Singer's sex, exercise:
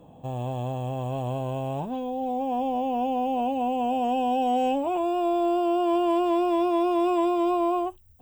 male, long tones